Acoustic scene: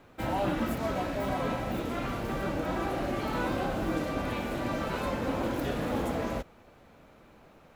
subway station